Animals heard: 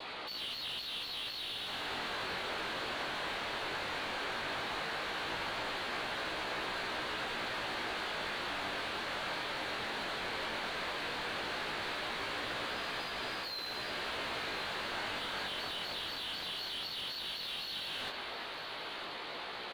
Black-throated Green Warbler, Ovenbird